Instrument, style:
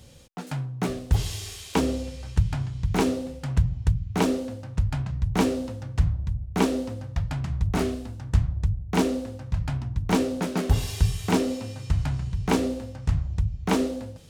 drum kit, rock